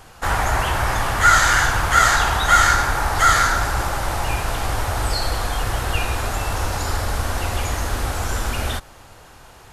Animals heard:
American Crow, Gray Catbird